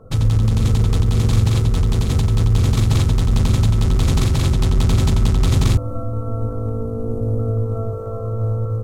sunvox ambient record